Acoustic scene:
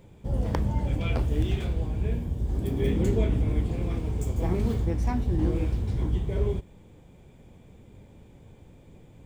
crowded indoor